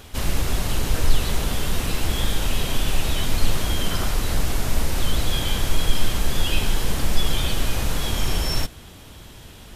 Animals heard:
Black-throated Green Warbler, Blue Jay, Red-eyed Vireo